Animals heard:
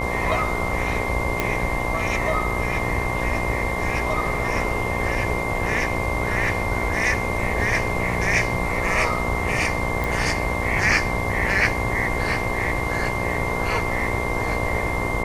Canada Goose, Mallard